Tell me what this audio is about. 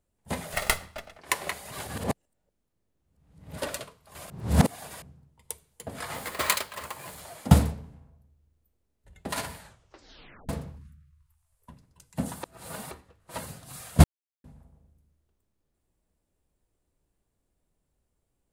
The sound of an old metal filing cabinet having its draws opened and closed several times. Recorded with a Tascam DR-40